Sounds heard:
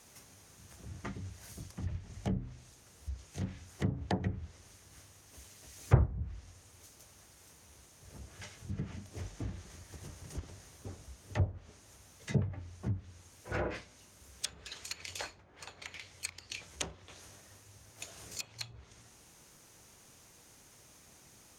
wardrobe drawer open close